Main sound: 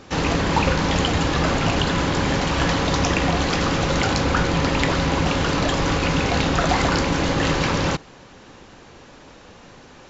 pump